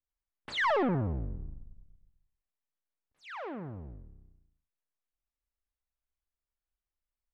Various lazer sounds
Lazer sounds for music project, hopefully useful.